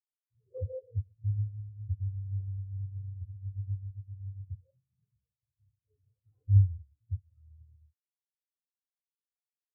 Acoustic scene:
cafe